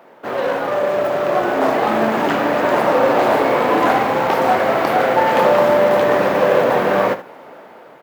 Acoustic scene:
crowded indoor